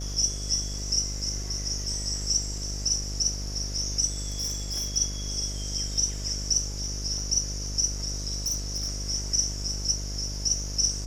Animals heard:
Amazonian Grosbeak, Black-faced Antthrush, Buff-breasted Wren, Spix's Guan, unidentified bird